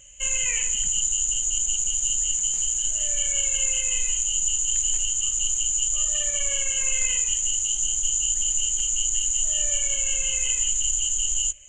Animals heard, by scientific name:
Physalaemus albonotatus